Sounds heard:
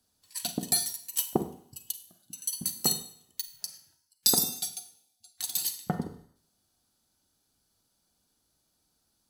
cutlery and silverware, domestic sounds and home sounds